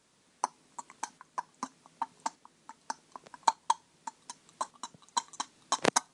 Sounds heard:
animal